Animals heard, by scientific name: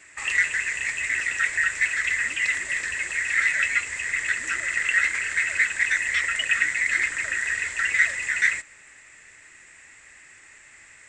Boana bischoffi, Physalaemus cuvieri, Sphaenorhynchus surdus